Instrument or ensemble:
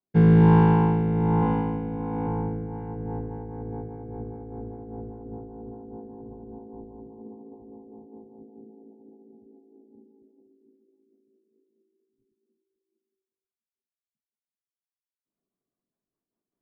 harpsichord